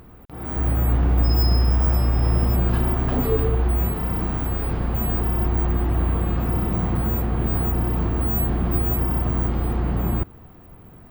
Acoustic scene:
bus